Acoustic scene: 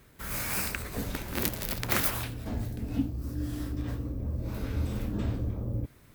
elevator